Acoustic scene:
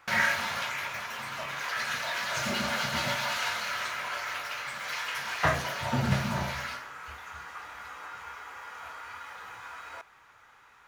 restroom